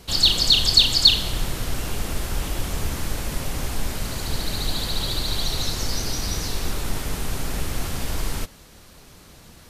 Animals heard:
Chestnut-sided Warbler, Ovenbird, Pine Warbler